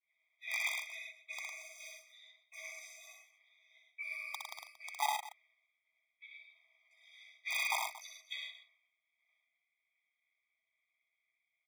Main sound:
throat clearing